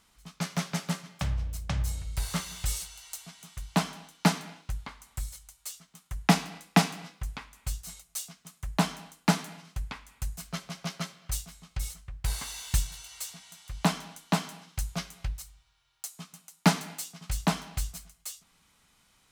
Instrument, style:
drum kit, funk